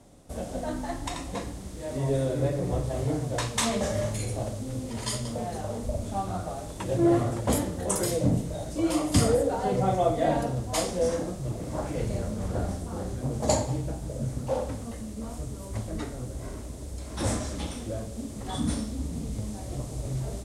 Ambience in a small Thai restaurant - people talking in German and Thai, sounds of cutlery, frying pan and door;
Recording Equipment: Fame HR-2